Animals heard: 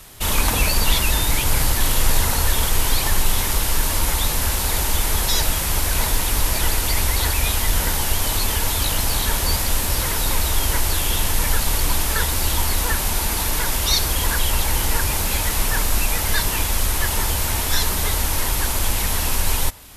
Erckel's Francolin, Hawaii Amakihi, Red-billed Leiothrix